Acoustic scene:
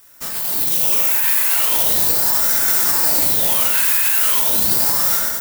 restroom